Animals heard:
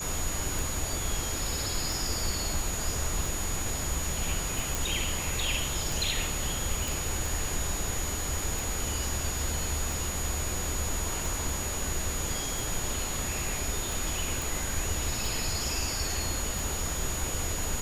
American Robin, Orange-crowned Warbler, Western Tanager